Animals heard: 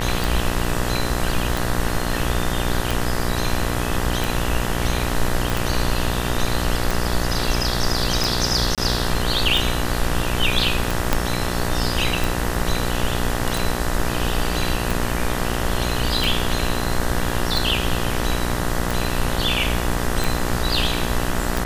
American Crow, American Robin, Black-capped Chickadee, Black-throated Green Warbler, Eastern Wood pewee, Ovenbird, Red-eyed Vireo